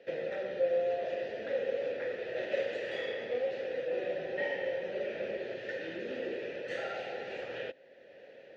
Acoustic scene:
restaurant